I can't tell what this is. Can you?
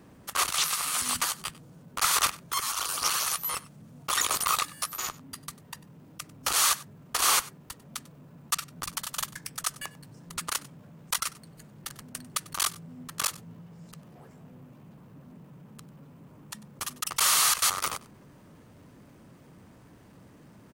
lisa crash
My Linux system crashed (first time!) and started doing some strange sounds.. it was strange because I wasn't playing music nor watching a video, maybe it's an alien transmission!
glitch, noise, recording